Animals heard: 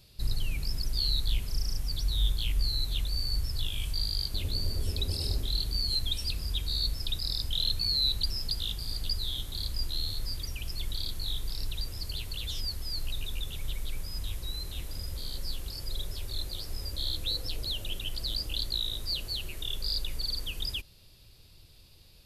Eurasian Skylark